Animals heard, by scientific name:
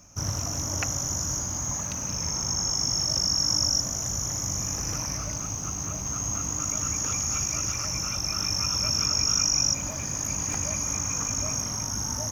Pteronemobius heydenii